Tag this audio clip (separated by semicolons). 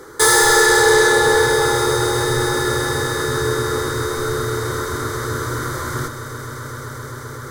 cymbal; drum; kit